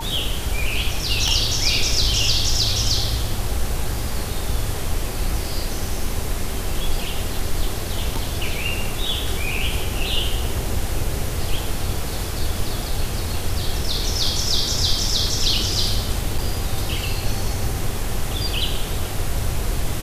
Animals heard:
Black-throated Blue Warbler, Eastern Wood pewee, Ovenbird, Red-eyed Vireo, Scarlet Tanager